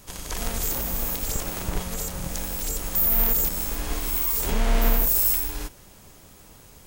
Earth SETI pulses NASA
Search for Extra Terrestrial Intelligence, life on other plannets. These are sounds recorded with a contact microphone, from different electronics, meant to emulate what a satelite might record coming from an extra-terrestrial transmission.Mastered in Logic 7 pro.
competition, earth, nasa, pulses, seti